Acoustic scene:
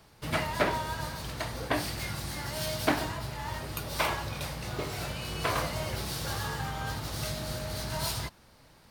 restaurant